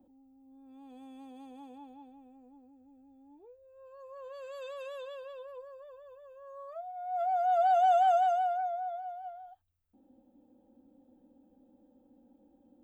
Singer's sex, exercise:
female, long tones